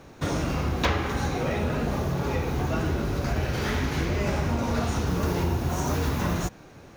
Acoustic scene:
restaurant